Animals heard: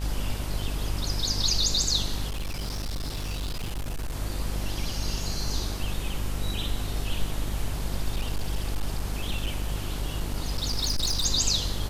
Chestnut-sided Warbler, Chipping Sparrow, Red-eyed Vireo, Yellow-rumped Warbler